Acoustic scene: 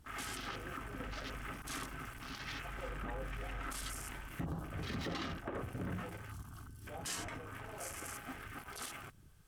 kitchen